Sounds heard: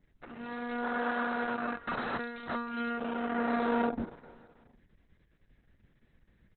bowed string instrument, musical instrument, music